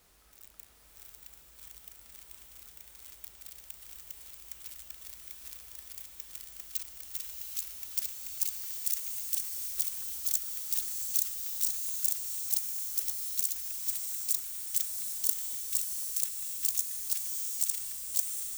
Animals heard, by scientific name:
Stauroderus scalaris